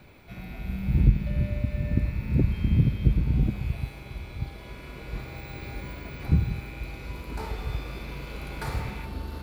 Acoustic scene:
residential area